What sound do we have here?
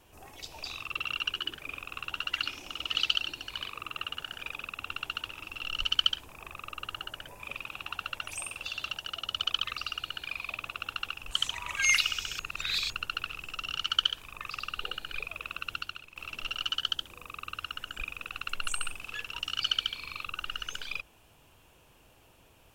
pond frog bird cleaned
Stereo recording by pond with loud frogs and audible birds. This is a denoised version of the other file I uploaded with a similar name.
frog, croak, frogs, pond, bird, nature, birds, field-recording, water